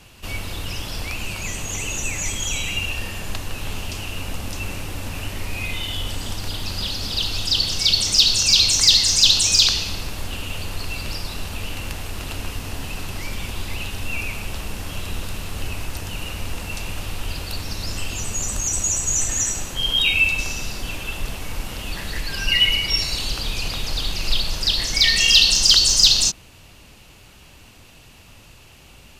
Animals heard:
Black-and-white Warbler, Magnolia Warbler, Ovenbird, Rose-breasted Grosbeak, Wood Thrush